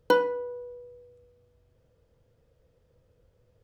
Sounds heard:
plucked string instrument, musical instrument, music